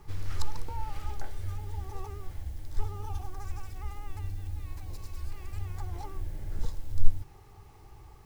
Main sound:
mosquito